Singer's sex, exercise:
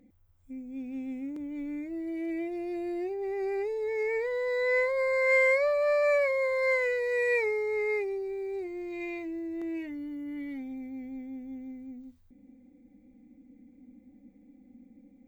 male, scales